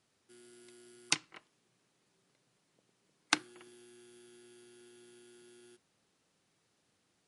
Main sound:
vacuum cleaner